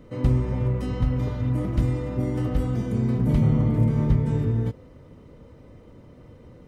Guitar Music
Recorded, Music, Background, Guitar, Loop